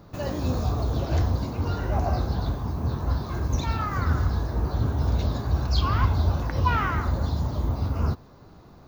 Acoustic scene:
park